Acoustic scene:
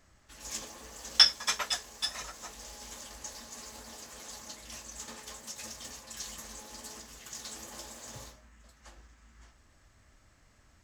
kitchen